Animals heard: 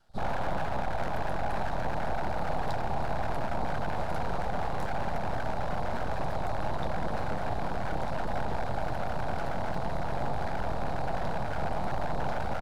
American Crow